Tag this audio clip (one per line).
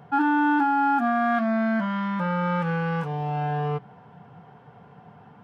scale
good-sounds
neumann-U87